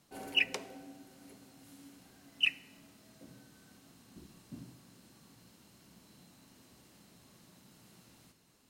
how do u say "periquito" in english?
h4n X/Y